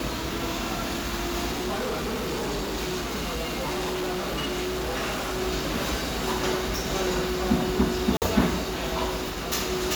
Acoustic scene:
cafe